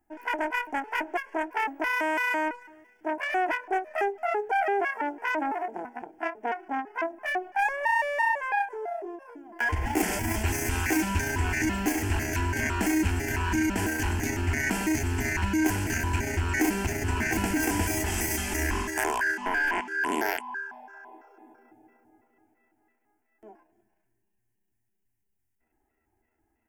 Fanfare for the Slightly Uncommon Man (draft #1)
Fanfare for the Slightly Uncommon Man
Arranged and composed by His Majesty's Faithful Squire Rabitron.
with a little twist by King Wrong.
Contains sample taken from "Fanfare Jazz" by neonaeon.
Thank you
fanfare, sample, theme, fruity, loops, song